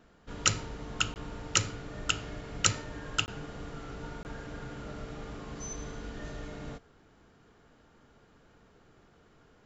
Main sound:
valve